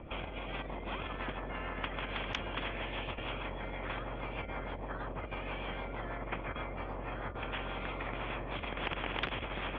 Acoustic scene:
car